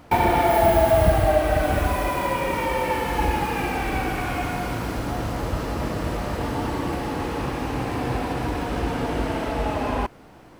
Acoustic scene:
subway station